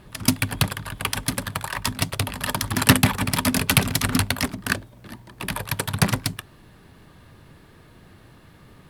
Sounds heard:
computer keyboard, typing, domestic sounds and home sounds